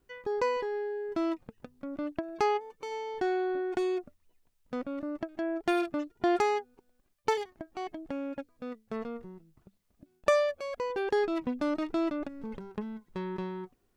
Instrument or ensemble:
acoustic guitar